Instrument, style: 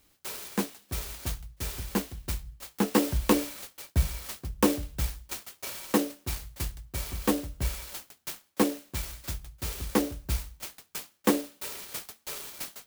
drum kit, hiphop